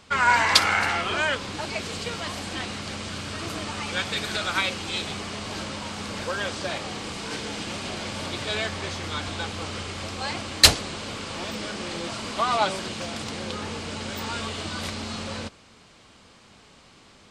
A man hails a cab for his wife and daughter while he trudges on outside the Natural History Museum on the National Mall in Washington DC recorded with DS-40 and edited in Wavosaur.